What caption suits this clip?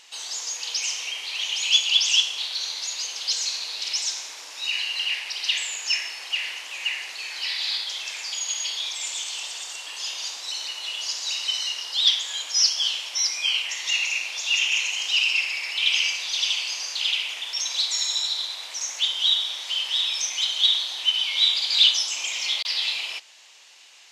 birds processed
Complete backyard recording of a blackbird, processed with EQ, compressor, Noise-Gate.